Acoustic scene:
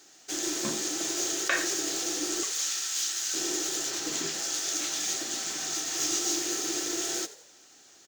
restroom